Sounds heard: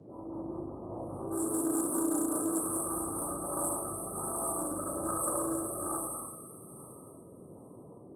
running water